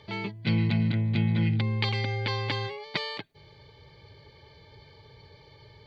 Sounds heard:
electric guitar, guitar, plucked string instrument, musical instrument, music